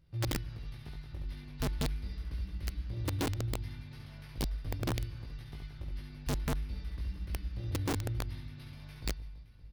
super chill vibes rock loop, my guy
electricguitar, groovy, guitar, hats, loop, rock